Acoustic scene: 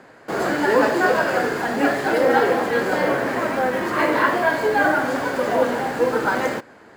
crowded indoor